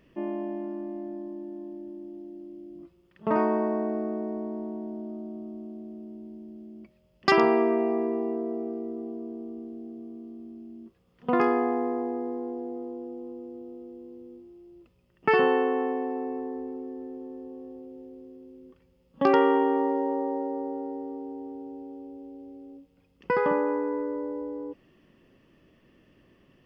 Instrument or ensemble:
electric guitar